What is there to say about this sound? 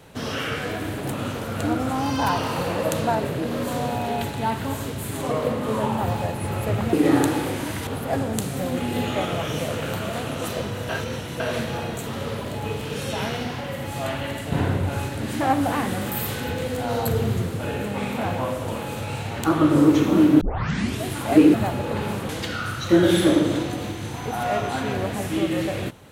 Sitting in the Postoffice in Jerusalem, waiting in the queue to buy one stamp for a postcard. eventually the announcement for the next customer to proceed to the counter.